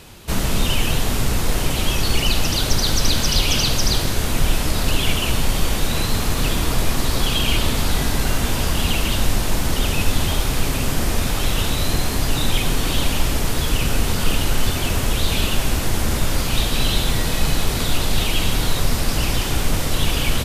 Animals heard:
Eastern Wood pewee, Ovenbird, Red-eyed Vireo, Wood Thrush